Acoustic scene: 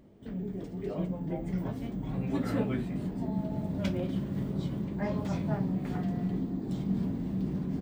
elevator